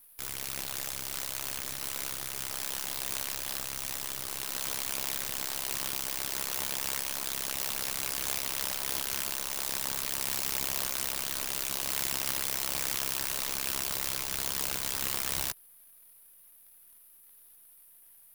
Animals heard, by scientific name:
Gampsocleis glabra